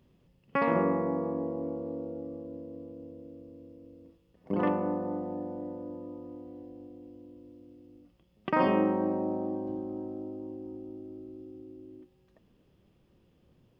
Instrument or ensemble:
electric guitar